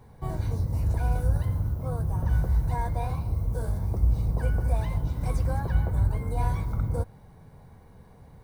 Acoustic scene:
car